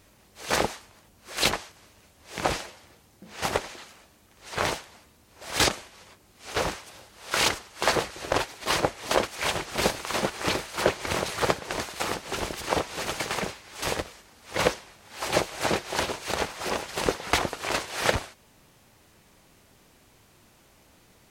Cloth Rustle 8
Cloth, Foley, Movement, Rustle